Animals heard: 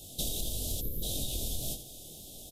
Red Crossbill